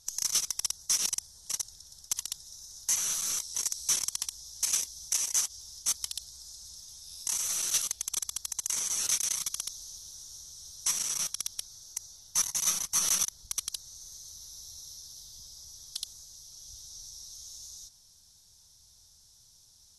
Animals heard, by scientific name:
Magicicada cassini